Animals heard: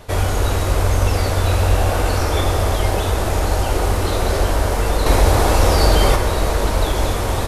Gray Catbird, Red-winged Blackbird